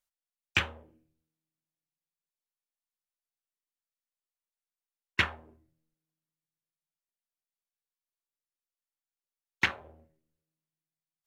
A mono recording of a glass fibre longbow being drawn and released a few times (without an arrow, dry firing).